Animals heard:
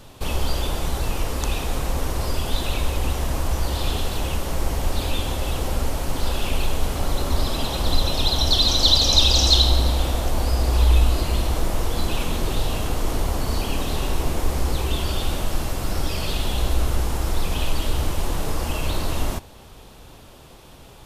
Ovenbird, Red-eyed Vireo